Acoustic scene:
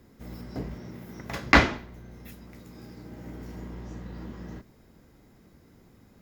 kitchen